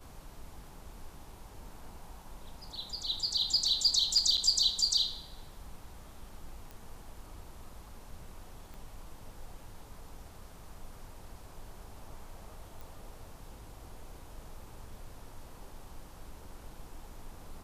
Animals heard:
Ovenbird